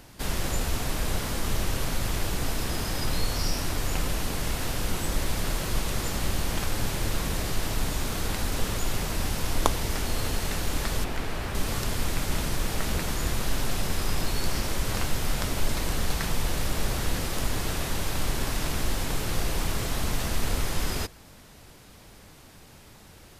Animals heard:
Black-throated Green Warbler